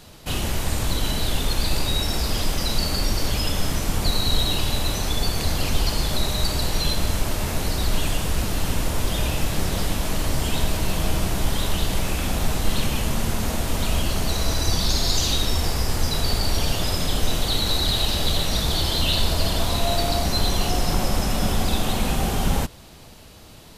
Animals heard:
Chestnut-sided Warbler, Eastern Wood pewee, Red-eyed Vireo, Winter Wren